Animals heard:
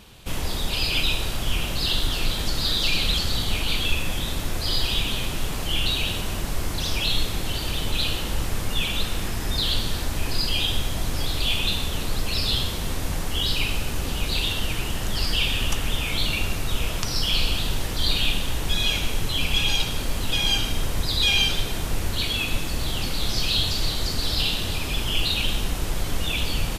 Black-throated Green Warbler, Blue Jay, Ovenbird, Red-eyed Vireo